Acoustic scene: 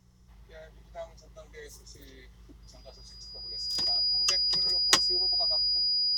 car